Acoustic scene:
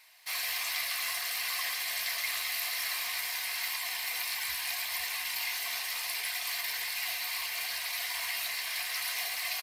restroom